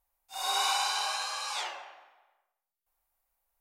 cymb shwish 12
cymbal hit processed with doppler plugin
processed, doppler, hit, cymbal, plugin